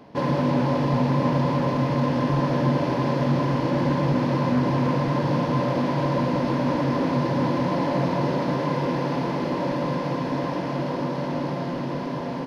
a long sound like many little bugs "working" in big wind
atmosphere, dark, drone, pad, space